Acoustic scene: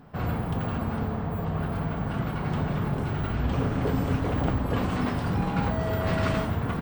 bus